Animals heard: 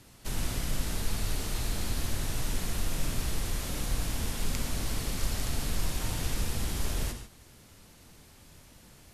Dark-eyed Junco, Yellow-rumped Warbler